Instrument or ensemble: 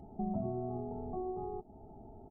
solo piano